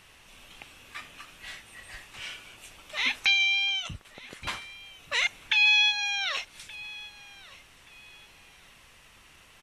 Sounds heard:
meow, cat, domestic animals and pets, animal